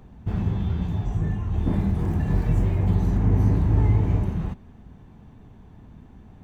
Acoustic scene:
bus